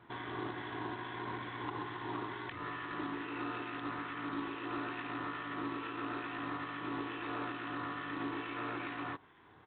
Mechanical - CanOpenerRunning
Mechanical electric can-opener running; rhythmic clicks open; metal on metal; machine whirring; start and stop. Recorded in a household kitchen.